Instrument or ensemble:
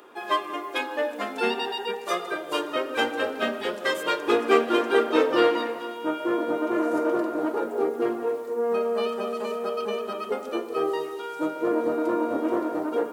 wind octet